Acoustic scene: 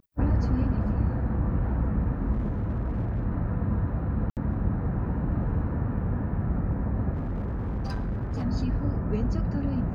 car